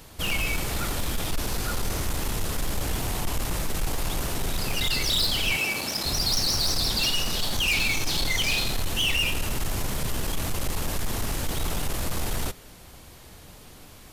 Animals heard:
American Crow, American Robin, Eastern Wood pewee, Mourning Warbler, Ovenbird, Red-eyed Vireo, Yellow-rumped Warbler